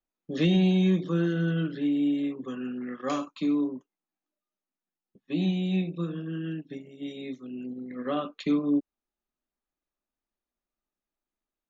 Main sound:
sigh